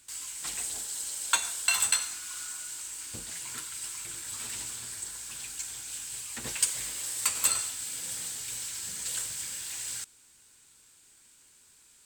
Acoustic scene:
kitchen